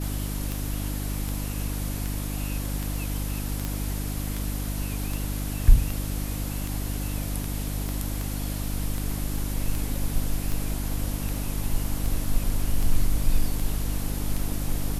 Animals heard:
Hawaii Amakihi, Red-billed Leiothrix